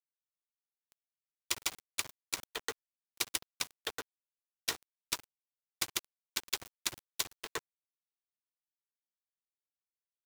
Kirjoituskone, vanha, mekaaninen / An old manual typewriter, 1970s, typing, bell at the end of the line, typewriter carriage return by hand, manual paper roll (Triumph Matura 300)
Kirjoituskone Triumph Matura 300 1970-luvulta. Paperi rullataan koneeseen, kirjoitusta. Kello, pling, ilmoittaa rivinvaihdosta, vaihto käsin. Lopussa paperi rullataan pois koneesta.
Paikka/Place: Suomi / Finland / Helsinki
Aika/Date: 19.06.2000